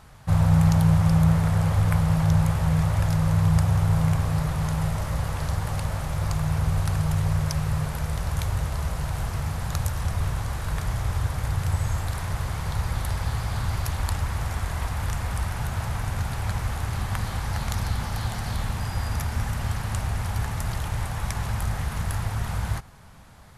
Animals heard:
Brown-headed Cowbird, Ovenbird